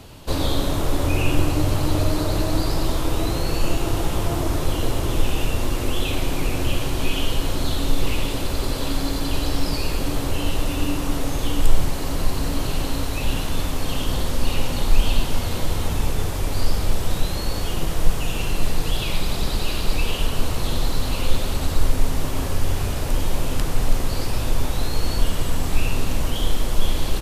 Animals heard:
Eastern Wood pewee, Ovenbird, Pine Warbler, Scarlet Tanager